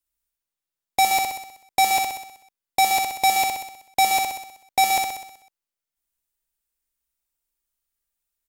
KUMCU Gamze 2019 2020 Checkout
This sound was created using Audacity.
I generated a square tone with a frequency of 770Hz and an amplitude of 0,4 for a duration of 0,2sec to create a scan effect. Then I duplicated this sound 7 times at random times to create the impression of a cashier scanning several products. I used silent noise to fill the blank between the sounds. Finally, I added reverberation to the scanning sound with the following settings :
> size of the room: 40%
> pre-delay: 10ms
> reverberation: 35%
> amortization: 50%
> low tones: 100%
> high tones: 100%
> Wet Gain: -3 dB
> Gain Dry: -1 dB
> stereo width: 100%
Checkout, scan, store